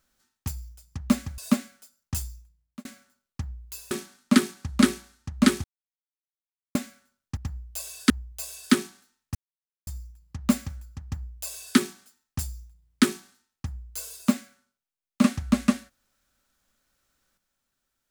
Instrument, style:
drum kit, funk